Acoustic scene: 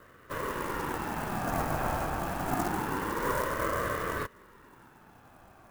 subway